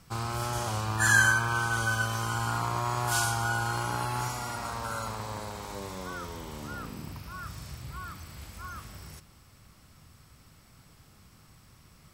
Japan Kashiwa Friend-LeafWhistle Lawnmower
A lawn mower in the Chiba, Japan countryside. And my friend making strange noises by blowing on a leaf.
bird, birdcall, birds, birdsound, Chiba, country, countryside, field, field-recording, Japan, Kashiwa, lawnmover, leafwhistle, nature, outdoors, outside, rural, village, ville